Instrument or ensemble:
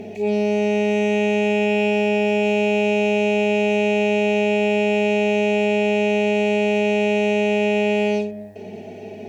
alto saxophone